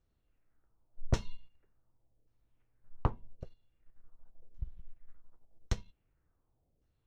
basketball ext dribble bounce hard surface
bounce, dribble